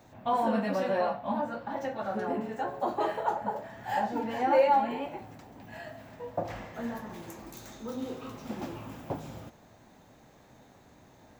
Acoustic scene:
elevator